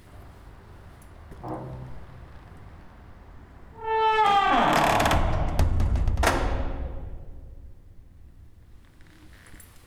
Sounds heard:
keys jangling, domestic sounds and home sounds